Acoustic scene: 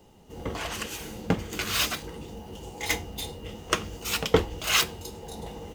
kitchen